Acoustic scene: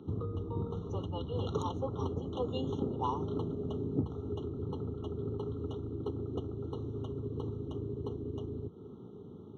car